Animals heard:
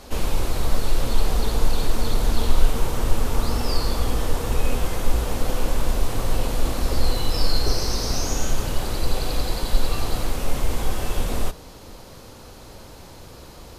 Black-throated Blue Warbler, Eastern Wood pewee, Hermit Thrush, Ovenbird, Pine Warbler